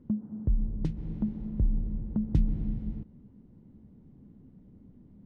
CWD F loop 12
cosmos, idm, loop, percussion, science-fiction, space, techno